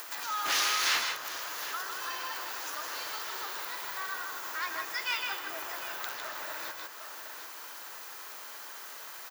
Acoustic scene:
residential area